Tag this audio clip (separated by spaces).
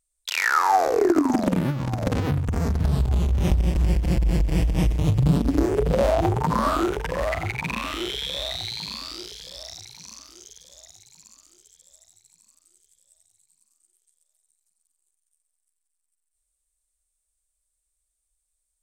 acid sfx weird fx sound-design sweep synth sci-fi future freaky electronic